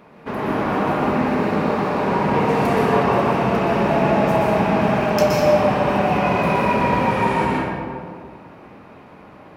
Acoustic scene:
subway station